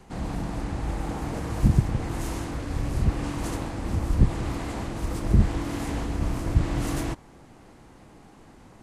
Passing people on the way from the garage to the office.